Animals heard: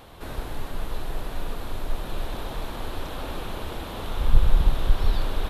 Hawaii Amakihi